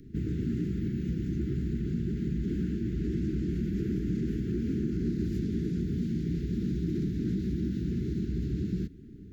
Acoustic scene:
subway